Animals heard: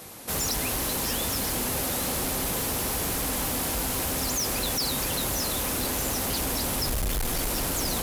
Warbling White-eye